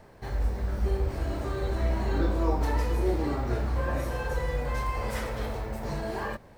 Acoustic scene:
cafe